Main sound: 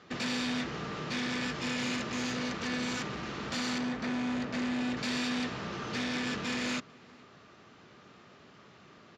slide rail